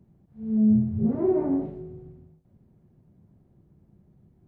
mirror resonance 6
Recording the procedure of cleaning a mirror inside an ordinary bathroom.
The recording took place inside a typical bathroom in Ilmenau, Germany.
Recording Technique : M/S, placed 2 meters away from the mirror. In addition to this, a towel was placed in front of the microphone. Finally an elevation of more or less 30 degrees was used.